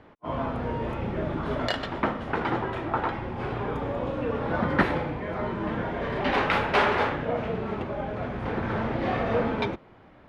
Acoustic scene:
crowded indoor